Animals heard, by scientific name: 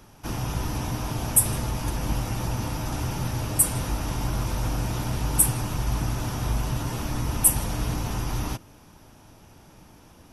Microcentrum rhombifolium